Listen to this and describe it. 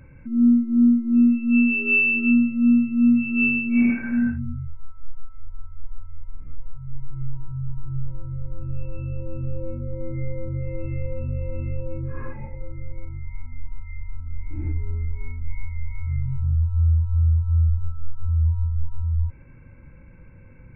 Eerie Synth Soundscape 2
alien, barren, eerie, electronic, experimental, glass, processed, sci-fi, Soundscape, synth, synthetic